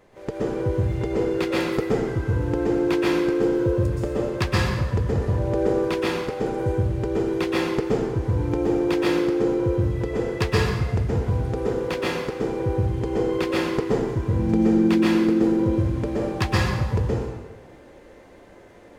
Lofi sounding beat/loop.